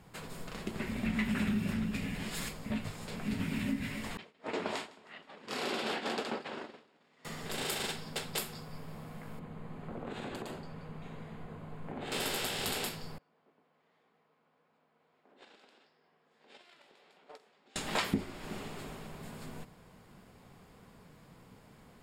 rolling office chair sitting standing up rolling again
Rolling office chair on tiles sitting in chair moving in chair squeeky chair rolling chair again.
furniture, Office, rolling, chair, squeeky, sitting